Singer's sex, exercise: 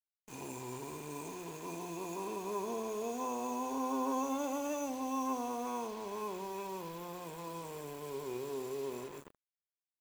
male, scales